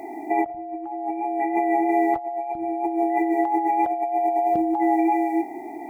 Bells Mystery Eerie
Mysterious bells sound eerie and all.
mystery, eerie, bell, horror, gothic, chime, haunted, bells, ring